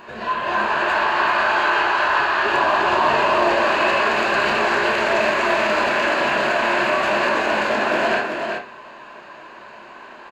I'm in the Olympic Stadium in Amsterdam, amongst Romanian supporters yelling encouragement to their soccerteam. You can hear the ball getting kicked. There is a near-goal (ooohhhh!) and an unintelligible announcement over the tannoys.